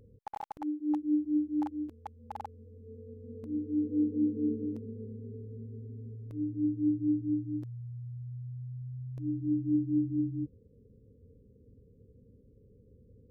Miscellaneous electronic whirring.
Generated and Edited in Audacity
electromechanics, sci-fi, background-noise, computer, electronics, robotics, electronic, beep, artificial, machine, whirring, synthesizer, beeps, fx, digital, ambience, robot, ambiance, effect